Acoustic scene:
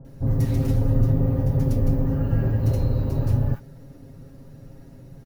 bus